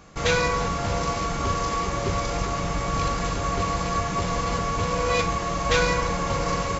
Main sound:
slide rail